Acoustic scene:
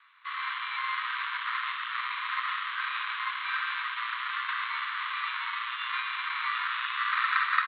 cafe